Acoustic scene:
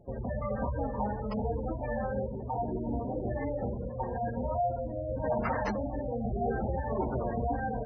cafe